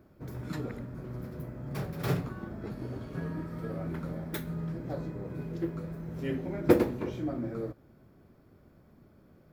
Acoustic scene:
cafe